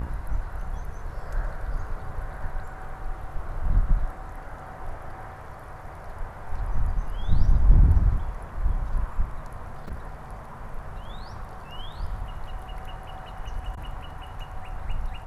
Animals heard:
Northern Cardinal, Song Sparrow